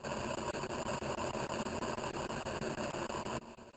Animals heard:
Pine Warbler